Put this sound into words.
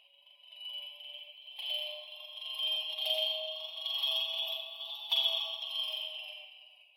Craft Tunnel Crash Pan
Some kind of craft moving from left to right and careening of the sides of a tunnel or pipe. Transformed from a recording of the Leaf Spring Pronger.